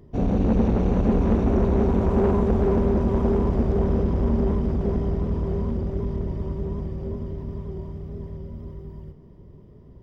Horror dark sound 1
Effect sound made out with propellerhead edition 5.
Free use, make me know if you use it.